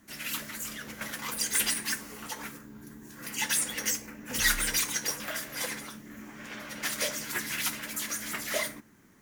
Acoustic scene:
kitchen